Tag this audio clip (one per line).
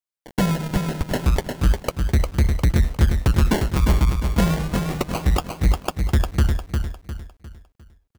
groovy
loops
music
Percussion-loop